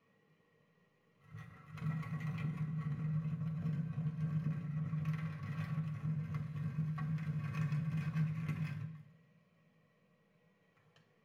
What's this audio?
stone on stone ST
dragging a sandstone over a similar stone